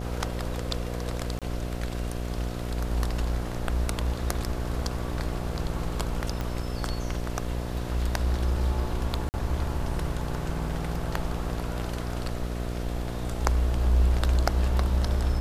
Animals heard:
Black-throated Green Warbler